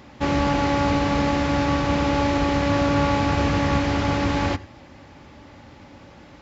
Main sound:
fan